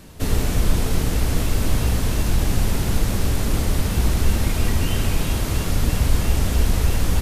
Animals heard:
Red-breasted Nuthatch, Swainson's Thrush